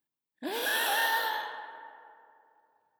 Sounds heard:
breathing, respiratory sounds